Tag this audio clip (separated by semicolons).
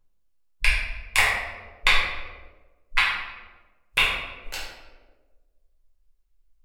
stones; CZ; Pansk; Czech; Panska